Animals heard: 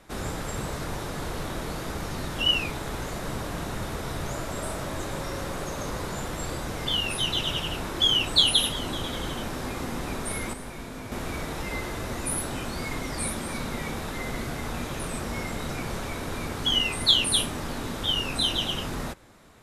Golden-faced Tyrannulet, Yellow-backed Oriole